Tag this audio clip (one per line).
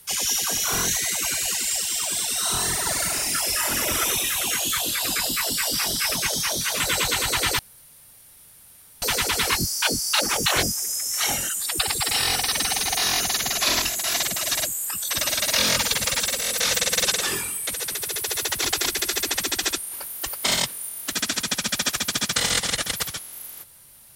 digital
electronic
freaky
glitch
lo-fi
modulation
noise
sci-fi
sound-design
strange
warp
weird